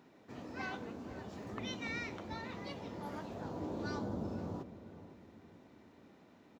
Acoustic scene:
residential area